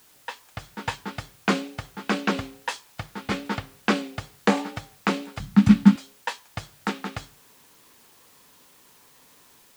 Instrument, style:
drum kit, rock